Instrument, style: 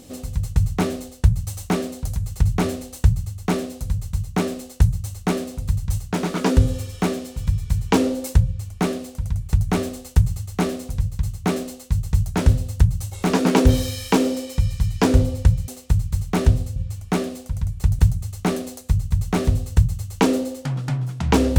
drum kit, rock